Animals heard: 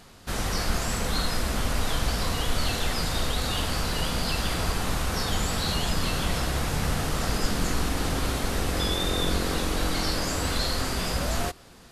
Rufous-breasted Wren, Western Wood-Pewee